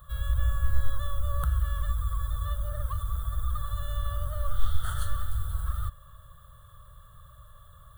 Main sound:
mosquito